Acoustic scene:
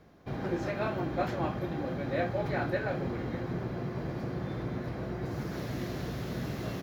subway